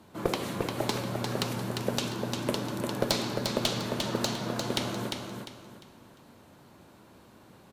Gravador de áudio zoom H4N e microfone Boom. Efeito sonoro gravado para a disciplina de Captação e Edição de Áudio do curso Rádio e TV, Universidade Anhembi Morumbi.
passos, popular, uam-maudio17, p, s, efeito-sonoro